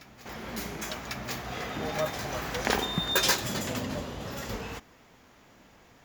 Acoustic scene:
restaurant